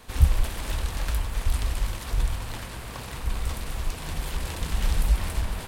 Sonido de lluvia desde mi terraza. Grabado con tascam dr-40